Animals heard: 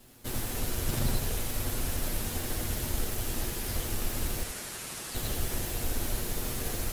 Eurasian Skylark